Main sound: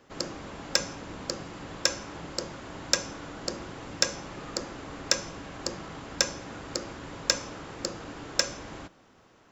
valve